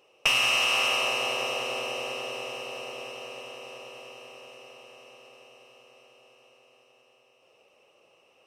From a collection of percussive patches programmed on the Terratec Komplexer wavetable softsynth, basically a Waldorf Micro-q VST-adaptation.
cymbal, hit, komplexer, metallic, microq, single, softsynth, splash, terratec, waldorf